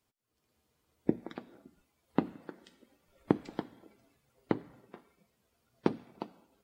MUS152 high heels walking on hard floor 1 Thy Nguyen
MUS152 high heels walking on hard floor_1 Thy Nguyen
high-heels, walking